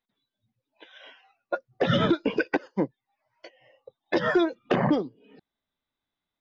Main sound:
cough